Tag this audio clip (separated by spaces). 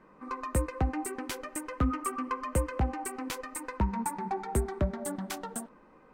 ambient electro loop